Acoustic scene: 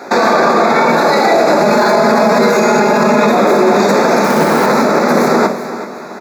subway station